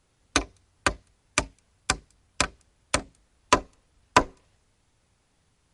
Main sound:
hammer